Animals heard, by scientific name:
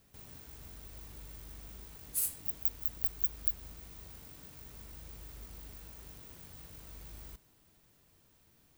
Poecilimon propinquus